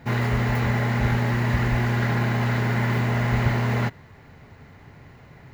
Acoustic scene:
kitchen